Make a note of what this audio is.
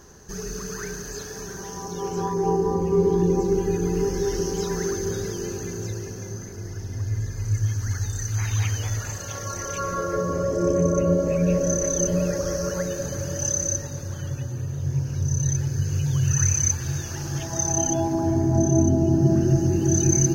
Myst Forest Drone Atmo Dark Fantasy Cinematic